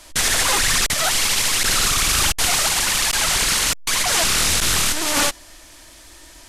Another nice hard harsh digital noise processed in the same way as Bit 1 was. This file is downpitched so you can hear better the data flow.